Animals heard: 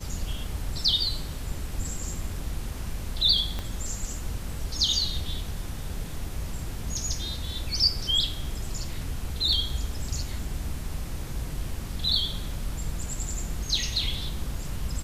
Black-capped Chickadee, Blue-headed Vireo